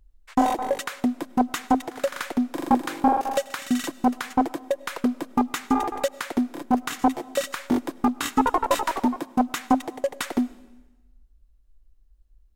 16bit Computer music loop originaly made for hardtek music. blips and blops.
180-bpm, loop, music-loop, naive, stupid, techno